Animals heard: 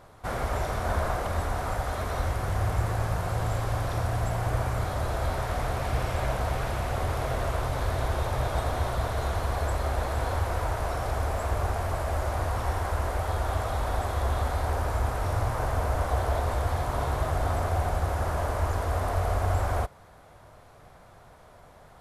Black-capped Chickadee